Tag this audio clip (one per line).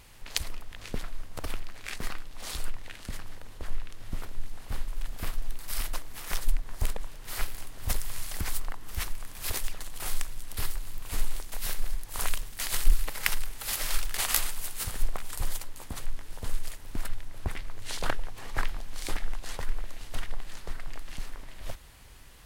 walking
ground
footsteps
steps
gravel